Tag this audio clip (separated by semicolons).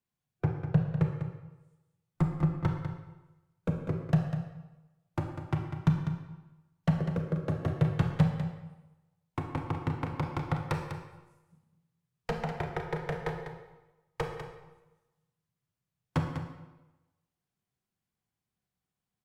doors; horror; house